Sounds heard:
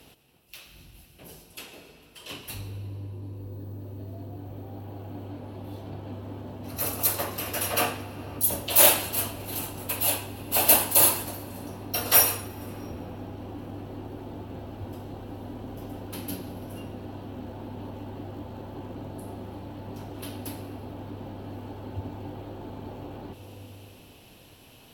cutlery dishes, microwave